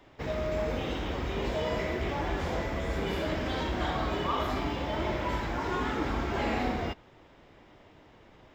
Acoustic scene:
cafe